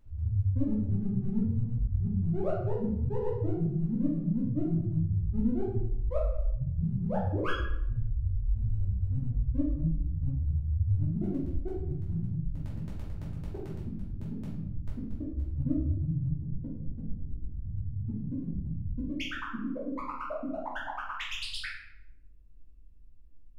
this is an artificial lifeform. the sound of a worm striving to be free in a hostile ambient.
Done for video game sound design , Sine tones pitched up and down randomically , then ran through a max granular patch.